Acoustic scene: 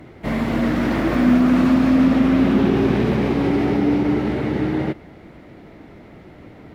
street